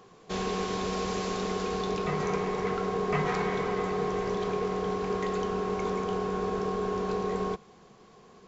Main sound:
pump